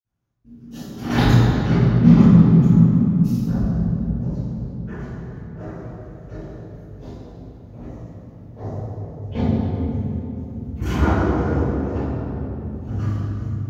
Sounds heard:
door open close, footsteps, wardrobe drawer open close